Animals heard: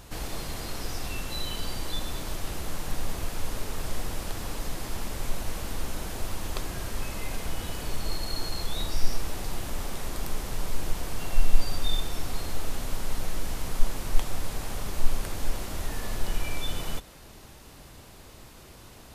Black-throated Green Warbler, Hermit Thrush